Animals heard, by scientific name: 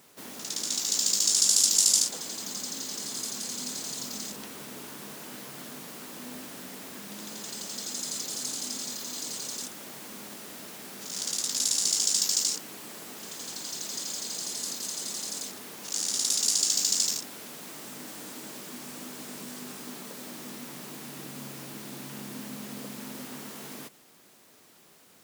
Chorthippus biguttulus